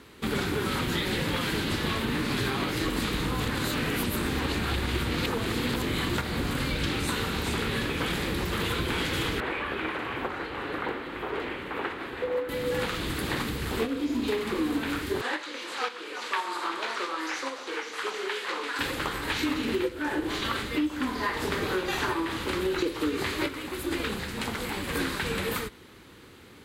Kings Cross - Footsteps in Station
field-recording, city, atmosphere, general-noise, ambience, ambiance, london, ambient, soundscape, background-sound